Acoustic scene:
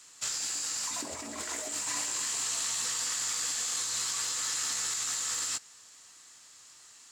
restroom